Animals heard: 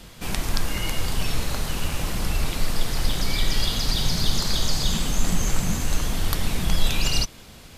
Black-and-white Warbler, Black-throated Blue Warbler, Ovenbird, Rose-breasted Grosbeak, Wood Thrush